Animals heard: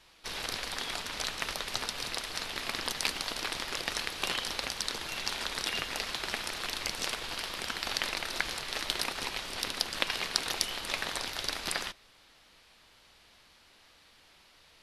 Apapane